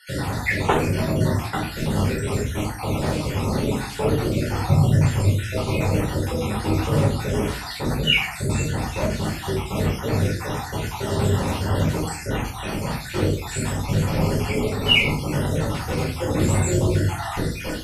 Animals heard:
Yellow-backed Oriole